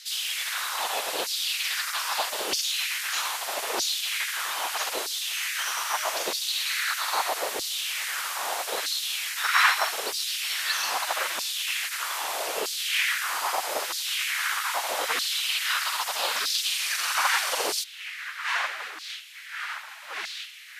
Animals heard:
American Robin, Black-capped Chickadee, Black-throated Green Warbler, Blue Jay, Common Yellowthroat, Eastern Wood pewee, Ovenbird, Red Squirrel, Red-eyed Vireo